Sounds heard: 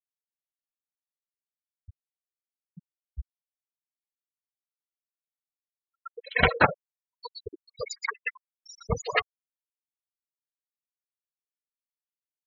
keyboard typing